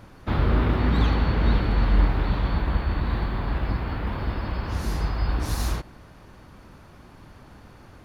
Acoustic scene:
residential area